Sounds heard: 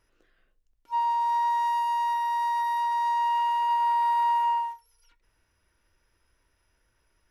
wind instrument and woodwind instrument, musical instrument, music